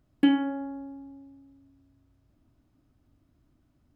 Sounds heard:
plucked string instrument, musical instrument, music